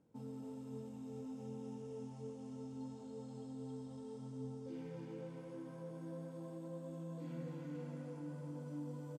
Live - Space Pad 02
Live Krystal Cosmic Pads
Cosmic, Pads